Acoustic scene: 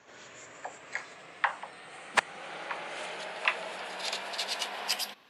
kitchen